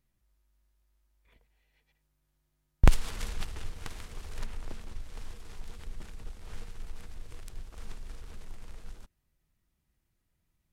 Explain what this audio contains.
Vinyl crackle and hum.
hum, vinyl